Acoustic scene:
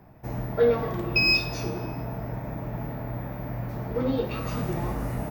elevator